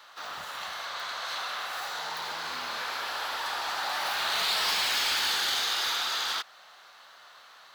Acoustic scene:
street